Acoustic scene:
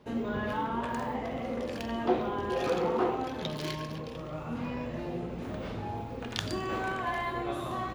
cafe